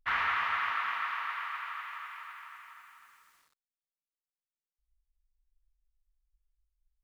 Space ambience: convoy, atmospheric, scary. Hard impact sounds, soft, dark tone. Recorded and mastered through audio software, no factory samples. Made as an experiment into sound design, here is the result. Recorded in Ireland.
space, sounds, industrial, ambient, convoy, heavy, metal, drone, impact, ambience, thriller, screech, wail, cry, dark, scary, hard, guitar, cinematic